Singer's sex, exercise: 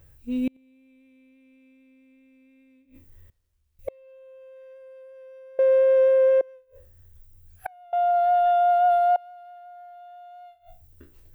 female, long tones